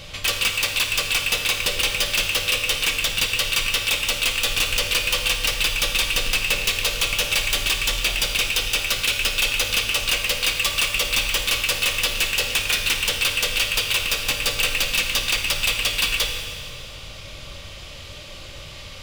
Timer Ticking
A ticking timer built into an electric oven. The ticking is quite fast and has quite a bit of a 'clunk' as it resonates through the panel of the cooker. Could be used as the countdown timer of a bomb.
Recorded using a pair of Lewitt LCT540S microphones into a Zoom F3.
This file will loop smoothly so if you need the sound to last longer, simply paste it after itself or loop it.
counter, 1-10